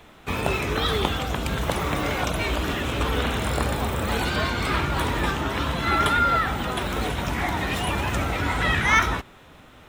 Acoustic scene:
park